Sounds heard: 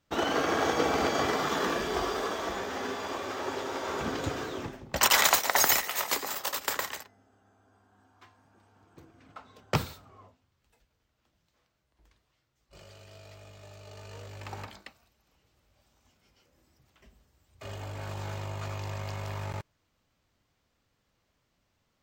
coffee machine, cutlery dishes